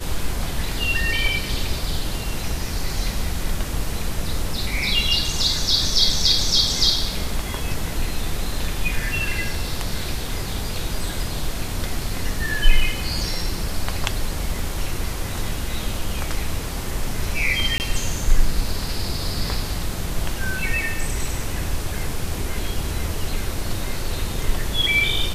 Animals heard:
Chestnut-sided Warbler, Hermit Thrush, Ovenbird, Pine Warbler, Veery, White-breasted Nuthatch, Wood Thrush